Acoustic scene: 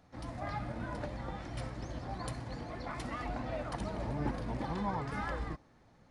park